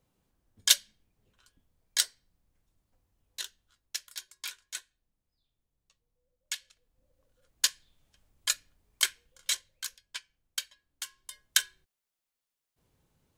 Metal pieces colliding with each other: a slight clang, metal on metal. Light impact,. Recorded with Zoom H4n recorder on an afternoon in Centurion South Africa, and was recorded as part of a Sound Design project for College. Two metal brackets were used to create the sound